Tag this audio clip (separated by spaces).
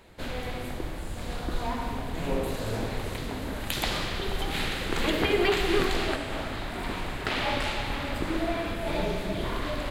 city atmosphere ambient soundscape ambience